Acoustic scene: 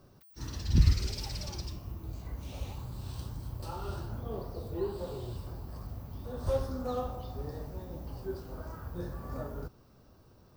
residential area